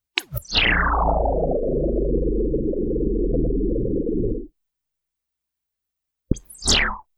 decelerate discharge
sound created for science fiction film. created with a minimoog.
blaster, fiction, gun, ray, sci-fi, science, technology